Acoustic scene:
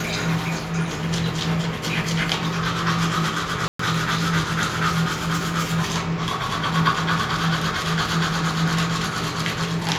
restroom